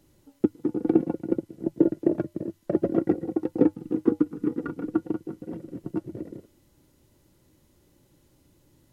rubbing and scraping noise on a leather of a jdembe.
I'm interest about what you do with this sort of sound.
strange, scraping